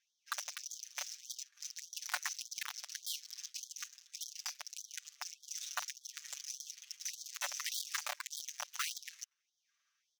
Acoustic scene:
restroom